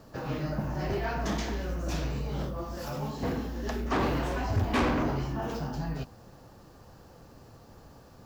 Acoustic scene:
crowded indoor